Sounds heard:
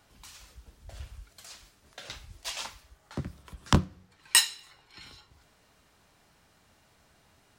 cutlery dishes, footsteps